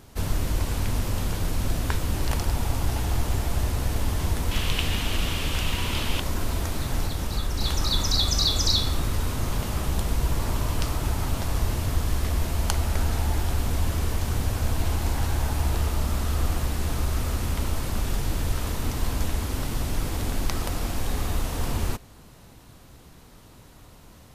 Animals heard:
American Crow, Ovenbird